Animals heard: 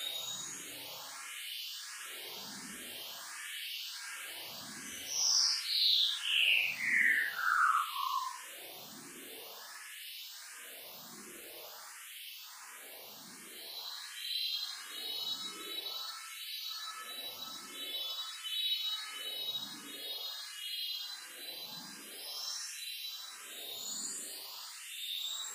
Red-headed Weaver